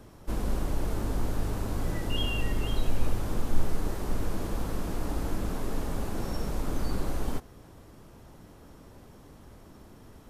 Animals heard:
Hermit Thrush